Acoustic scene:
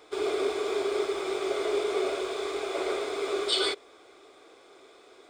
subway